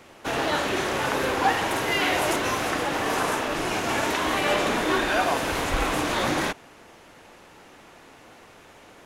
0403201225 piazza della signoria
20 mar 2004 12:25 - Walking in Piazza della Signoria
(a large pedestrian square in the centre of Florence, Italy). Tramp
voice, heels footsteps, horse-drawn cab, female voices and screams
voice, female, voices, footsteps, tramp, heels, horse-drawn, firenze, cab, field-recording, florence, screams